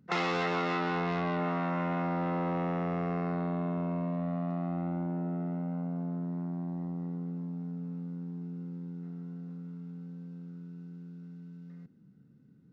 Two octaves of guitar power chords from an Orange MicroCrush miniature guitar amp. There are two takes for each octave's chord.
power-chords, amp, guitar, distortion